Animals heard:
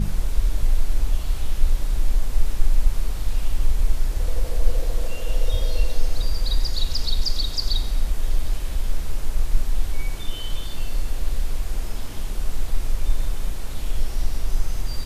Black-throated Green Warbler, Hermit Thrush, Ovenbird, Red-eyed Vireo